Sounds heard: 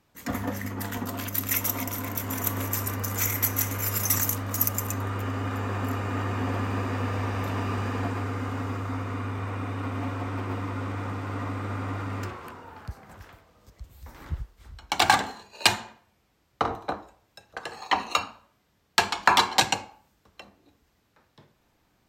cutlery dishes, keychain, microwave